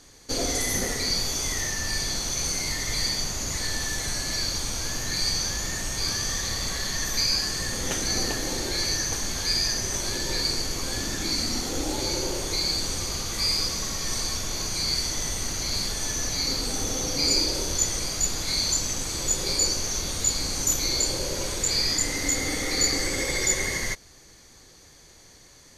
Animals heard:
Amazonian Pygmy-Owl, Cinnamon-throated Woodcreeper, Fasciated Antshrike